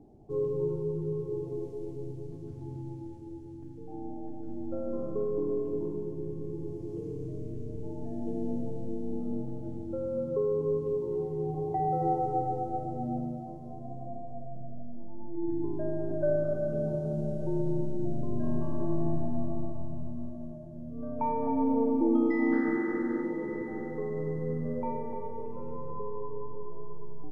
Temple bowls 1
Temple bowls treated with various Max/Msp delay and harmonisers.
bowls, percussion